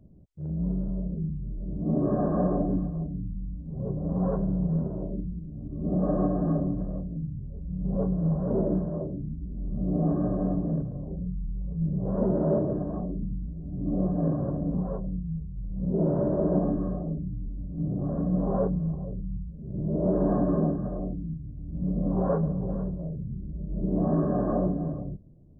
alien landscape 2
a lo fi aural interpretation of an alien landscape.....circa 1950.
50s, lo-fi, sci-fi, alien-effects, alien-fx, other-world, alien-landscape, alien, spaceship, b-movie